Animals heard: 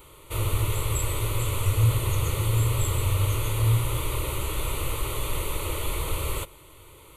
Andean Emerald